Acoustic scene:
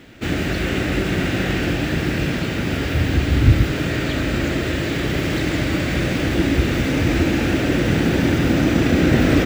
residential area